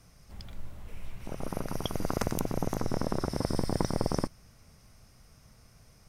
Fine afternoon
420, Bong, Rip